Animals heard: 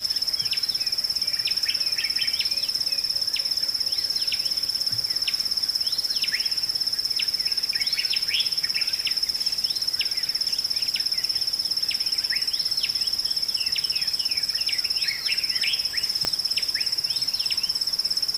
Klaas's Cuckoo, White Helmetshrike